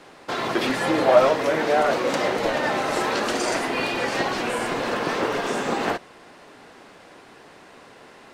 A walk through the streets of Toronto's Kensington Market, on 1 May 2012. Recorded with a H4N and Sennheiser MKE400 stereo condenser microphone.